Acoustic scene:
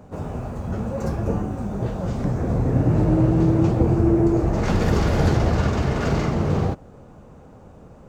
bus